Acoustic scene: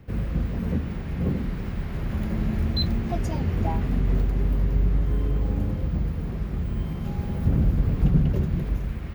bus